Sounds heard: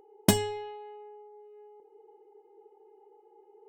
acoustic guitar, guitar, plucked string instrument, musical instrument, music